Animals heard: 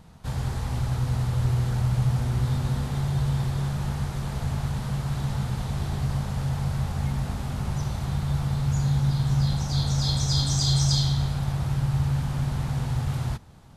Black-capped Chickadee, Ovenbird